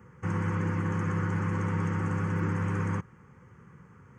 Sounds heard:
microwave